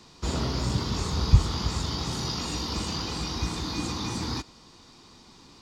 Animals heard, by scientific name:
Cryptotympana holsti